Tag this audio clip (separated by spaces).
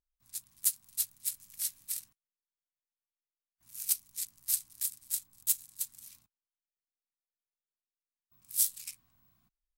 santa shake christmas music bells clause claus